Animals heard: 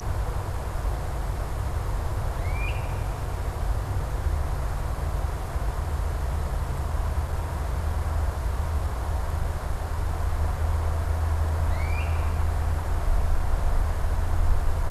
Great Crested Flycatcher